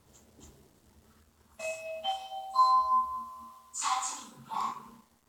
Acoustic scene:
elevator